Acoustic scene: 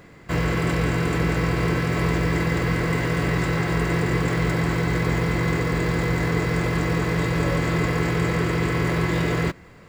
kitchen